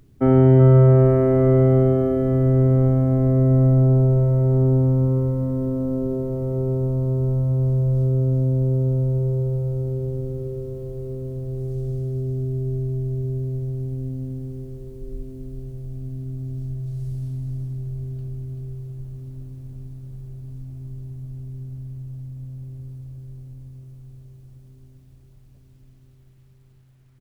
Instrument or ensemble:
grand piano